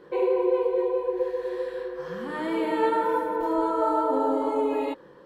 A vocal clip (2nd chorus, alternate end) from my song "falling", describing how I view death.
Recorded in Ardour with the UA4FX interface and the the t.bone sct 2000 mic.
Please note: squeaky/screechy sound heard in online stream is not in the downloadable version.